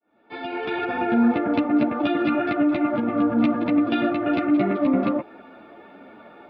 Robot Heart
This is quick, melodic, electric guitar composition, whith using daley pedal effect.
130 bmt.